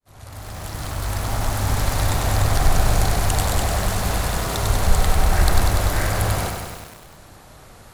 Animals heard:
Mallard